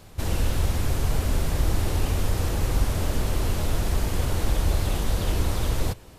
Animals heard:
Ovenbird